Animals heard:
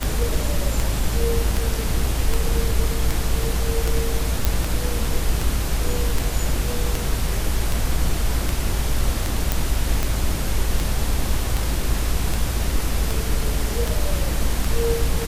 Golden-crowned Kinglet, Mourning Dove